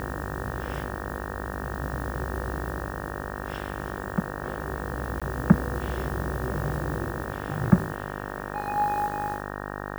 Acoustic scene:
elevator